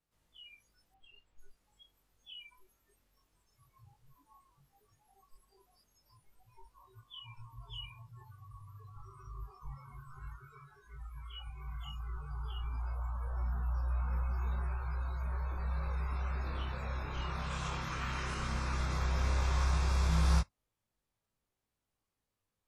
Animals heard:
American Robin